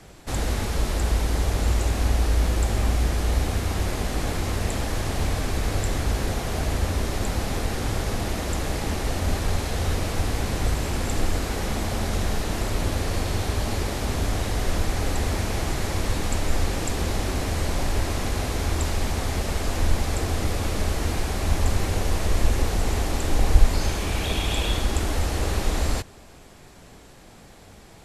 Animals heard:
House Wren, unidentified bird